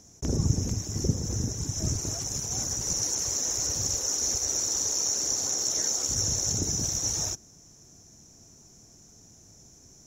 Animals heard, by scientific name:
Arunta perulata